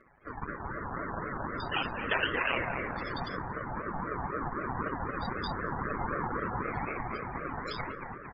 Old sliding metal window lock in the Noirlac Abbey, Bruere Allichamps, France. Lots of natural reverb, delay and acoustics.
Echo, Thalamus-Lab, Noirlac-Abbey, Open-Window, Acoustics, Reverb